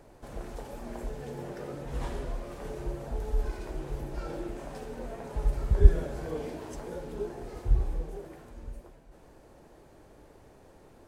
Sounds of people in a small german town. Recorded out of a window- 37 seconds.